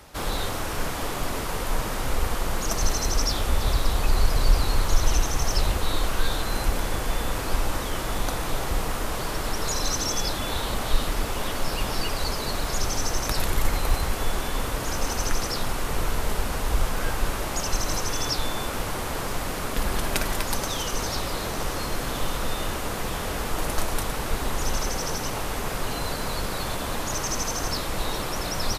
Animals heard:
Green-tailed Towhee, MacGillivray's Warbler, Mountain Chickadee, Mountain Quail